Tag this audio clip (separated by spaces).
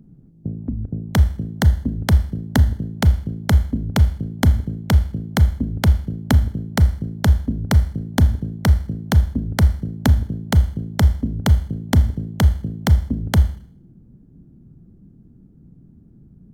Clap Dance Drum EDM Electro FX HiHat House Loop Minimal Percussion Techno